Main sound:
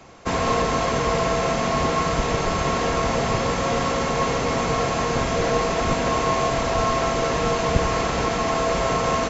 fan